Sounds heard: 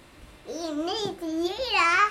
speech, human voice